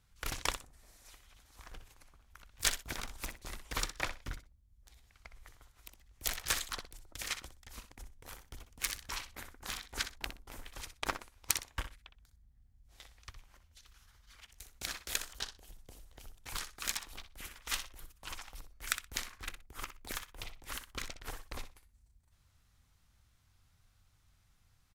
Magazine Glossy Page Flip Fast 01
Fast, Flip, Glossy, Magazine, Page, Paper, foley, handling